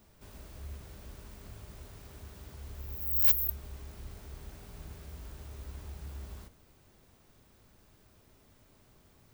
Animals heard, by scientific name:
Poecilimon artedentatus